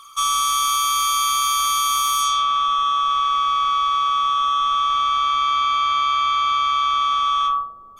Arp 2600 high freq pad